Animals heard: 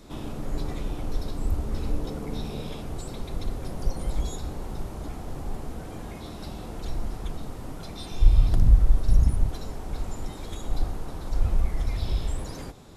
Common Grackle, Red-winged Blackbird, unidentified bird